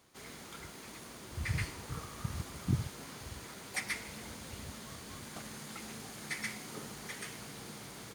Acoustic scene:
park